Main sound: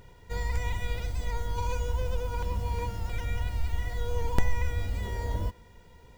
mosquito